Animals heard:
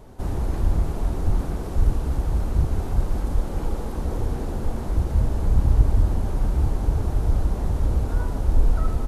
Canada Goose